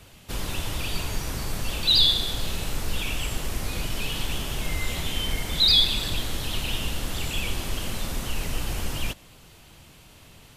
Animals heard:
Blue-headed Vireo, Hermit Thrush, Red-eyed Vireo